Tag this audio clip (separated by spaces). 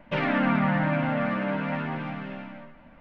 analog chords dance house synth techno wave